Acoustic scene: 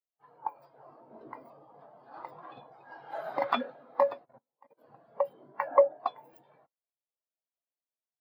restaurant